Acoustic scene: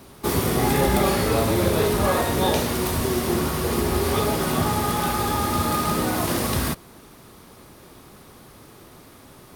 restaurant